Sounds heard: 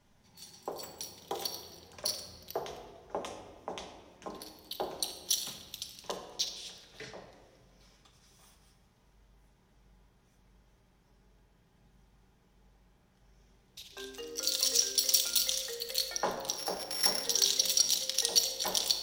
footsteps, keychain, phone ringing